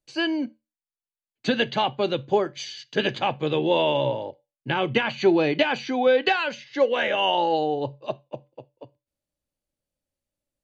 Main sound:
speech